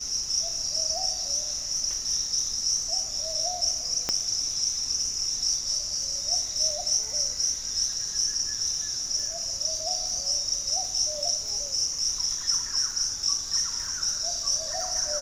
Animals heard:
Black-faced Antthrush, Fasciated Antshrike, Grayish Mourner, Pygmy Antwren, Thrush-like Wren